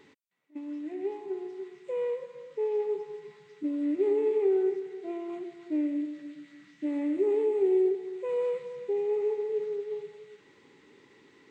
A woman humming
humming, loop